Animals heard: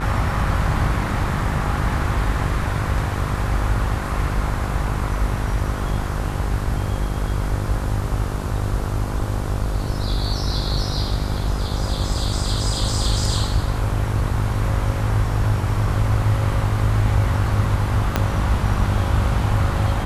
Common Yellowthroat, Ovenbird, Song Sparrow